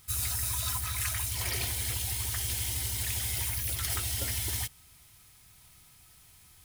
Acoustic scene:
kitchen